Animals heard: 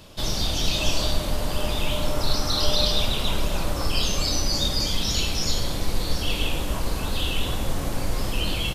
Indigo Bunting, Mourning Warbler, Ovenbird, Red-eyed Vireo